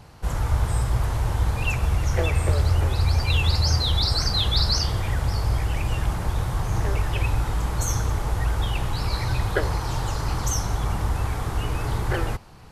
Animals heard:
Baltimore Oriole, Common Yellowthroat, Eastern Kingbird